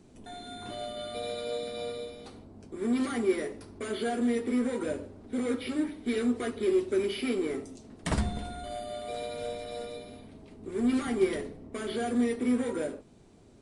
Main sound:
fire alarm